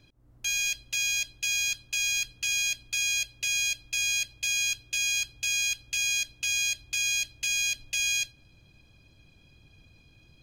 An Alarm Clock Sounding. Wake Up!